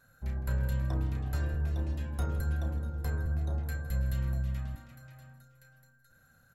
Hmasteraz GL-01 GangTribe D
Same loop without bass or percs. Made in FLStudio 6.